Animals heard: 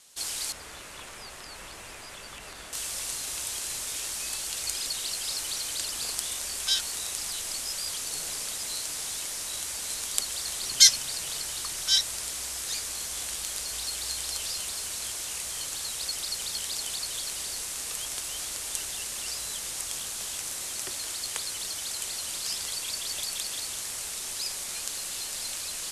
Eurasian Skylark, Hawaii Amakihi